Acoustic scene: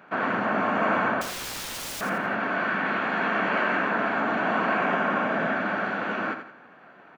street